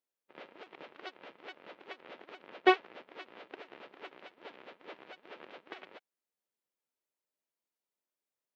Explor3r Modulated Extreme9 Filtered2
Here I have used a low pass combined with a high pass filter to exclude the top and bottom frequencies.This kind of processing works well for sounds produced by Frequency of Phase Modulation. The resulting sound is less tiring because it lacks the booming bass and shrieking high frequencies.
chaos, chaotic, electronic, explor3r, filter, filtered, modulated, noise, vst